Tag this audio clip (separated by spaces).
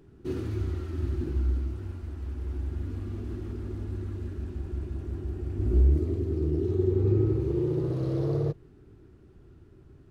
mkh60 car GT500 starting engine passing-by mustang stopping fast drive